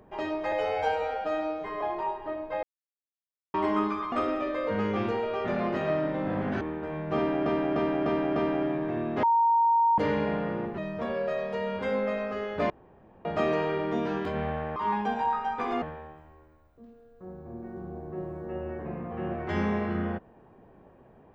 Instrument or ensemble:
solo piano